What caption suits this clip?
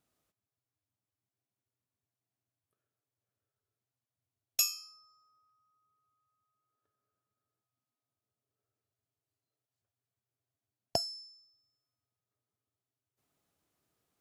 hugh "click" sound with resonance
cink, click, impact